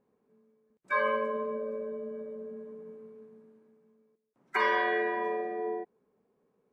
for a theater project, I needed 'Belgium' style funeral bells, did not exist as such so I tweaked sound until the producer was happy